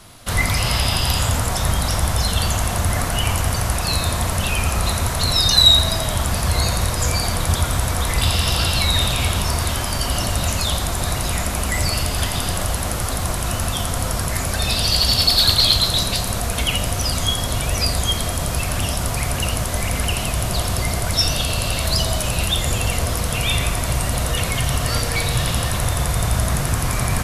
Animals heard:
Gray Catbird, Red-winged Blackbird